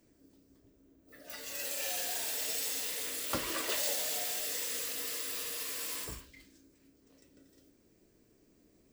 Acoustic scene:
kitchen